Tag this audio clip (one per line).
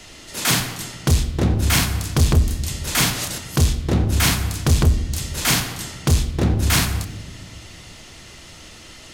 processed
hip
hop
drum
beat